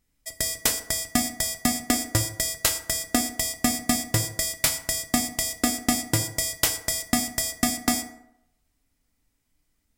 The electronic cha-cha rhythm from a MusiTech MK-3001 keyboard. Recorded through a Roland M-120 line-mixer.